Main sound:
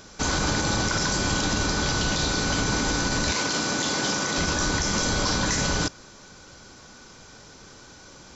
pump